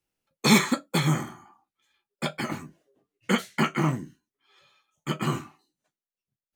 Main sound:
throat clearing